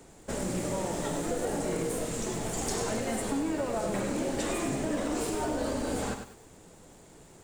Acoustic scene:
crowded indoor